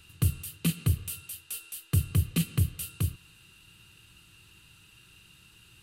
4 Beat 08 Triphop
4 Beat Drum loop for Triphop/Hiphop4 Beat Drum loop for Triphop/Hiphop
drum-loop, Triphop, drums, beat, loop, Trip-hop